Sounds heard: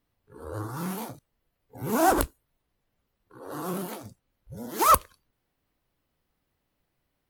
zipper (clothing), domestic sounds and home sounds